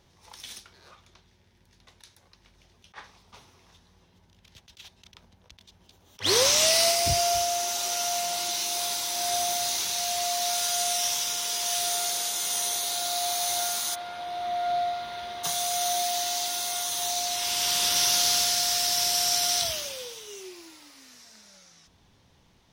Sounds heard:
footsteps, vacuum cleaner